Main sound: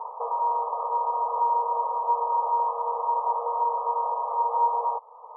pump